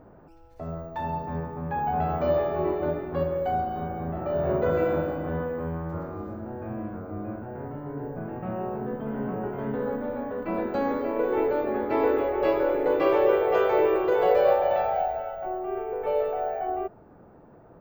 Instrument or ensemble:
solo piano